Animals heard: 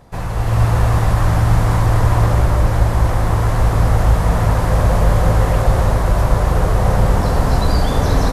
American Goldfinch